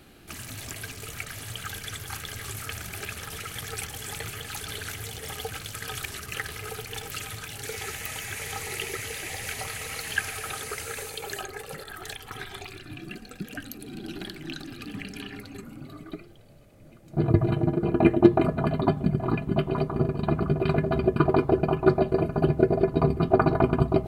Sink drain - Genzano
Audio recording of the discharge of a defective sink in an attic in the country. The gurgling sound is transformed into a slowing down of the chiming of water in the pipes, which seems almost no end...
Registrazione dello scarico difettoso di un lavandino in una soffitta del paese. Il gorgoglio si trasforma in un rallentando di rintocchi dell'acqua nelle tubature, che sembra quasi non finire...
water, drain